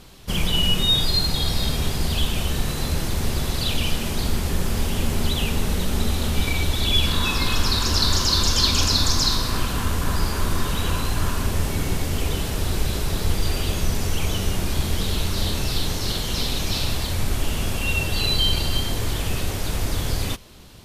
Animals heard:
Eastern Wood pewee, Hermit Thrush, Ovenbird, Red-eyed Vireo, Yellow-bellied Sapsucker